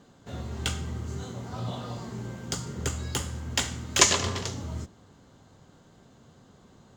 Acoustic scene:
cafe